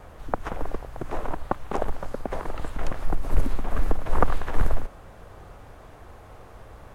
footsteps in the snow
I recorded this audio file with tascam dr-40 walking in the snow